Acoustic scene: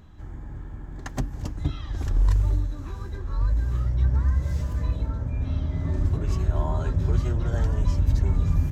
car